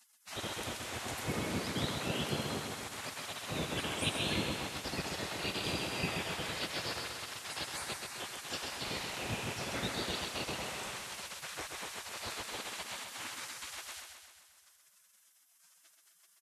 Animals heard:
Apapane, Iiwi